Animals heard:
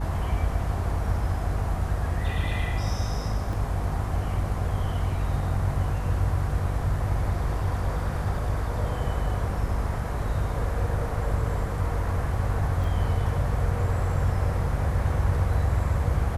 American Robin, Cedar Waxwing, Wood Thrush, unidentified bird